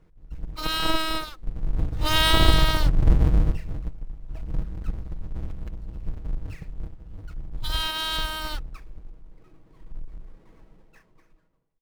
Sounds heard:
livestock and farm animals and working animals, animal